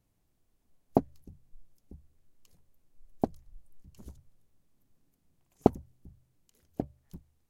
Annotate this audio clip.
Rock-rocking 090714
Recording of a stone rocking on top of another. Tascam DR-100.
field-recording, percussive, rock, rocking, stones